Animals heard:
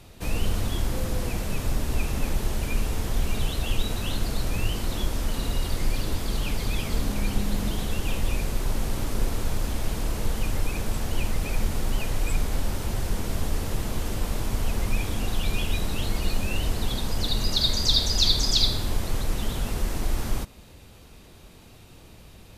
American Robin, Mourning Dove, Ovenbird, Purple Finch